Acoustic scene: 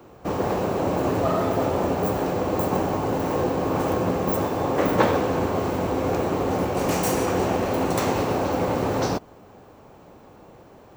subway station